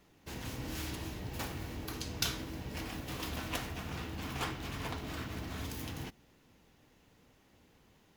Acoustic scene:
restroom